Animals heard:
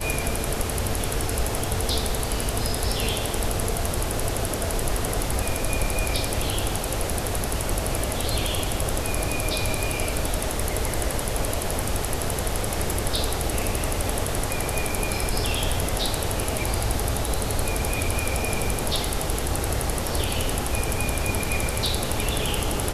Red-eyed Vireo, Scarlet Tanager, Tufted Titmouse